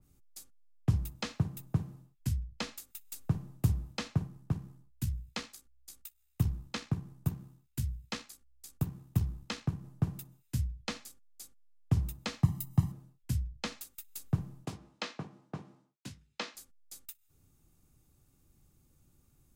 Great for Hip Hop music producers.